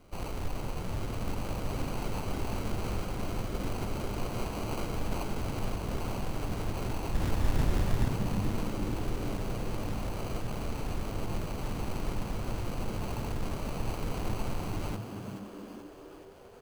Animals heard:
Chestnut-sided Warbler, Eastern Wood pewee, Mourning Warbler, Ovenbird, Red-eyed Vireo